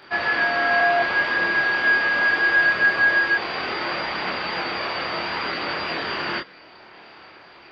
Another RTTY radio signal
electronic, noise, ham, rtty, shortwave, signal, static, radio